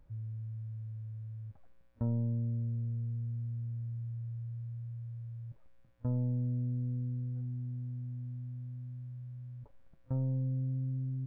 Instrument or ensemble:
electric guitar